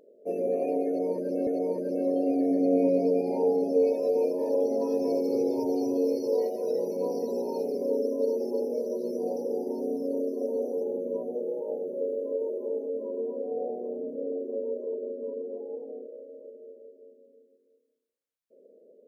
ROM RAM REM -- A computer's First Dream
ai, ambient, artificial-intelligence, computer, electric-guitar, film, game, human-vox, morphing, texture, virtual-reality